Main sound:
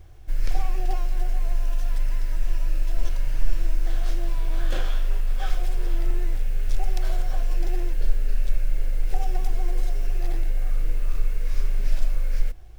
mosquito